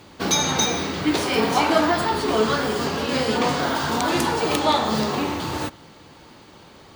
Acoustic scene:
cafe